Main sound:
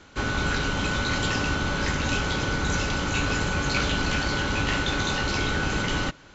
pump